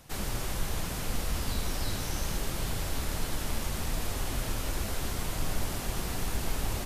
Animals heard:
Black-throated Blue Warbler